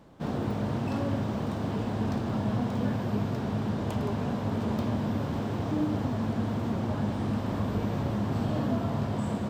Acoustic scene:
subway station